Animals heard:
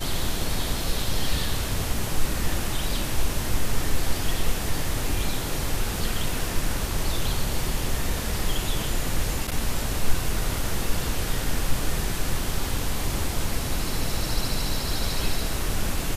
Blackburnian Warbler, Blue Jay, Ovenbird, Pine Warbler, Red-eyed Vireo